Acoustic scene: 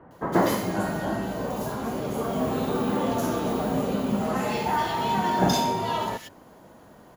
cafe